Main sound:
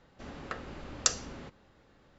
valve